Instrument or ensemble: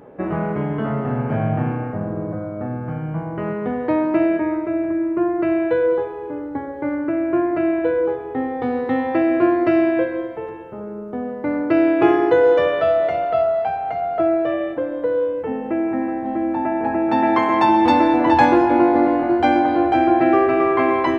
solo piano